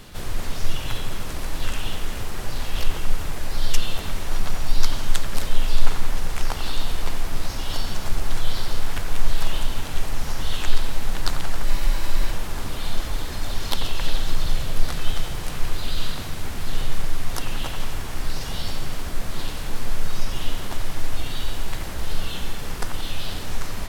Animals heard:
Black-throated Green Warbler, Ovenbird, Red-eyed Vireo